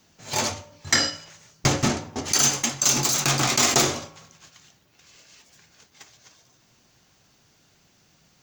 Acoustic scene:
kitchen